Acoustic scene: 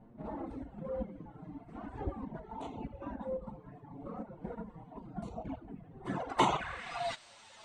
cafe